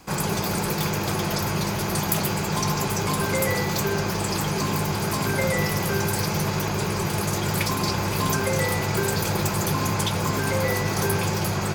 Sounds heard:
microwave, phone ringing, running water